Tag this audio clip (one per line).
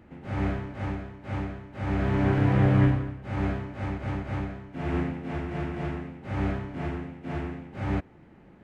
atmosphere
cello
music
sound
ambience